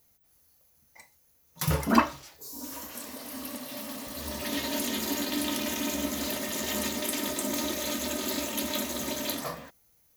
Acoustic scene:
restroom